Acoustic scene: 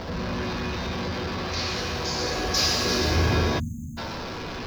elevator